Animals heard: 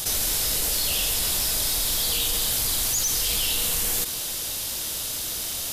Black-capped Chickadee, Black-throated Blue Warbler, Red-eyed Vireo